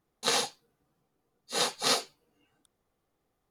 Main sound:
sniff